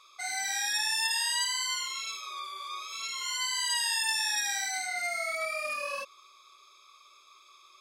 Mangled sounds from Phone sample pack edited with cool edit and or voyetra record producer and advanced audio editor. Gliding pitch shift. Channels independently stretched and reversed. Added flanger.
processed, voice